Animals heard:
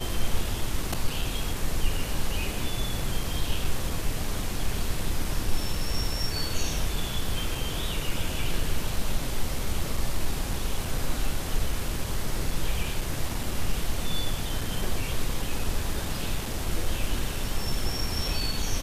American Goldfinch, American Robin, Black-capped Chickadee, Black-throated Green Warbler, Red-eyed Vireo